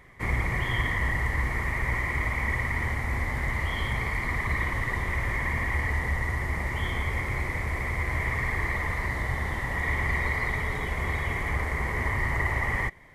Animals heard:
Veery